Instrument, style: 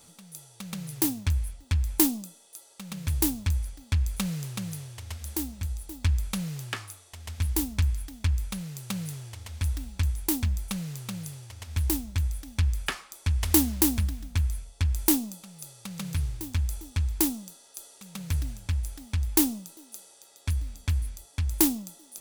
drum kit, afrocuban